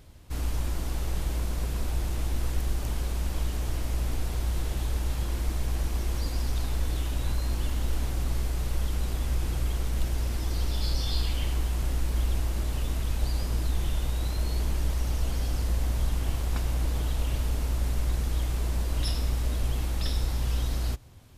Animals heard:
Chestnut-sided Warbler, Eastern Wood pewee, Hairy Woodpecker, Mourning Warbler, Red-eyed Vireo